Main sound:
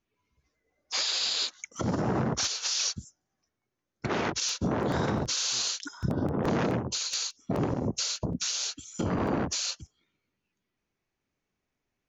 sneeze